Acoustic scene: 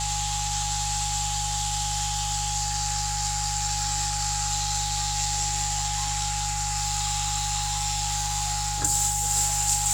restroom